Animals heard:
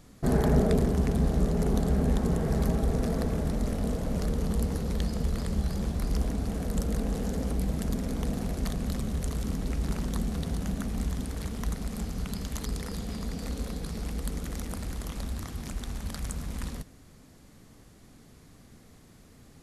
American Goldfinch